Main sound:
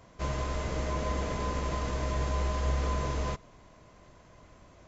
fan